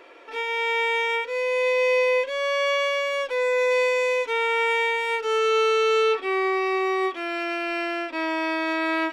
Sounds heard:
bowed string instrument, musical instrument, music